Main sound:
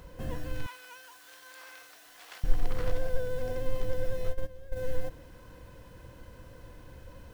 mosquito